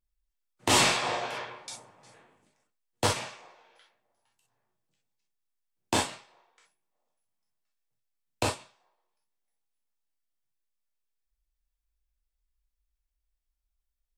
Handgun Clip Magazine Shot
magazine, bullet, handgun, pistol, rifle, shooting